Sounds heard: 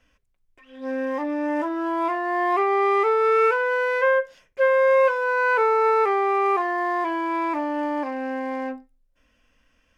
wind instrument and woodwind instrument, musical instrument, music